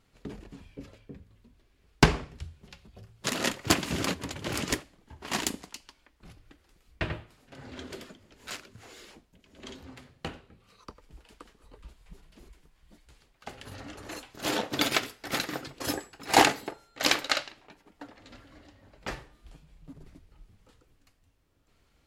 Quickly going through wooden kitchen cabinets